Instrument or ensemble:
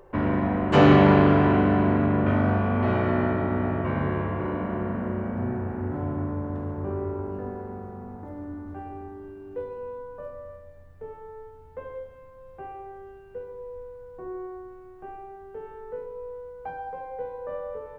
solo piano